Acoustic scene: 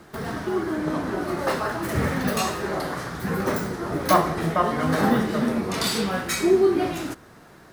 crowded indoor